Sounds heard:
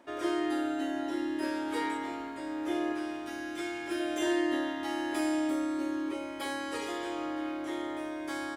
harp, musical instrument, music